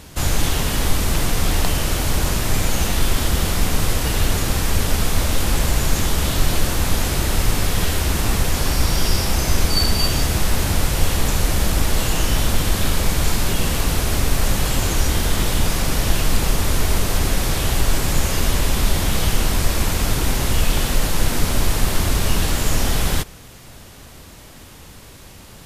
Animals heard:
Black-capped Chickadee, Black-throated Green Warbler, Red-eyed Vireo